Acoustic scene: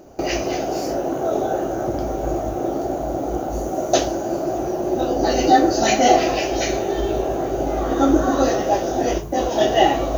park